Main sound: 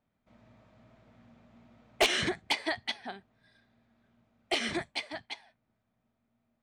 cough